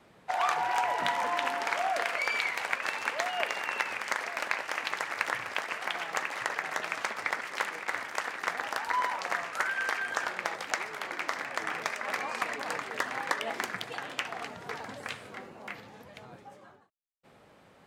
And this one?
Applause, enthusiastic, with cheering and some foot stamping 2
applause, Audience, cheering, enthusiastic, foot, people, stamping